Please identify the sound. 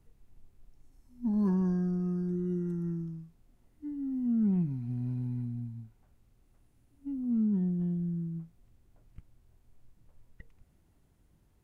This is a sound of a person trying to replicate a whale. This was recorded in a room with concrete walls. This was recorded in a tascam dr-40. This was edited on Reaper media.